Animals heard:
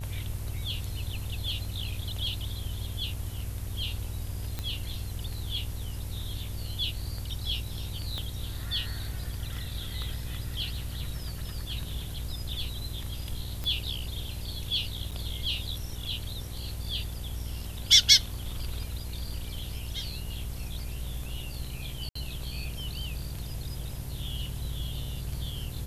Erckel's Francolin, Eurasian Skylark, Hawaii Amakihi, Red-billed Leiothrix